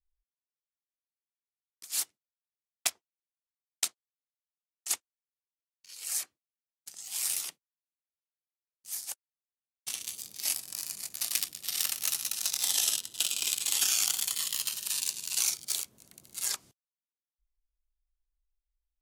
Tearing Paper Index Cards By Hand
Sound effect of paper index cards being torn, by hand, with multiple performances at different speeds and intensities. Recorded on a Neumann KMR 81i into high-end studio preamps.
Trimmed in Pro Tools with a gentle High Pass filter, no other effects added.
tearing, tearing-paper, ripping, sound-effect, paper, tear